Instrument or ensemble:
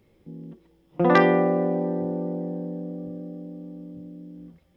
electric guitar